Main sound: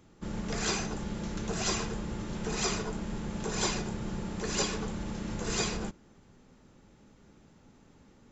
slide rail